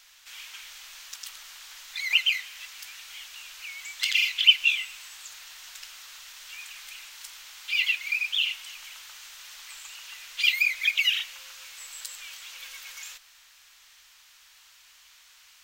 Gallant Bluebirds
Three blue birds in a small tree about 30 ft from my window this morning.
bird, birder, birding, birds, birdsong, blue, Bluebird, bluebirds, field-recording, forest, morning, nature